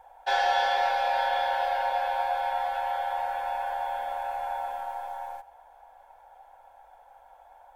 TamboRide Perc Tambourine Ride Cymbal Percussion - Nova Sound
Ride, EDM, Percussion, House, Clap, Drum, Cymbal, Loop, TamboRock, Sound, Dance, Minimal, Perc, Electro